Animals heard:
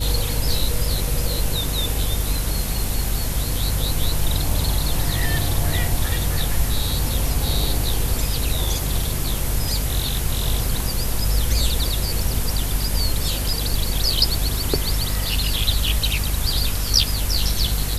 Erckel's Francolin, Eurasian Skylark, Hawaii Amakihi